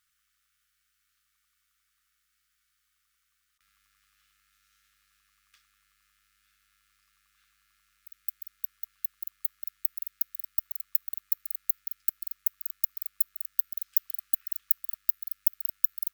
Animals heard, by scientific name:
Barbitistes kaltenbachi